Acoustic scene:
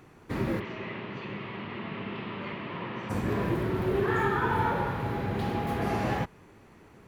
subway station